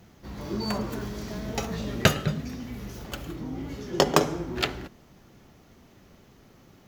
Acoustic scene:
crowded indoor